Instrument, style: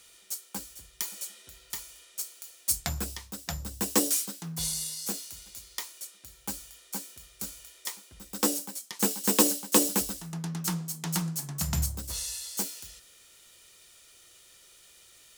drum kit, latin